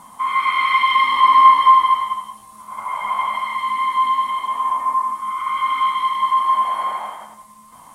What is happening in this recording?
Ghostly C Note
A recording of a piano playing a C note, paulstretched into an ambient soundscape.
ambient, C, ghost, ghostly, note